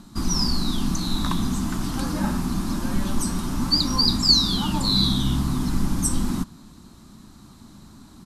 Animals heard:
Rufous-collared Sparrow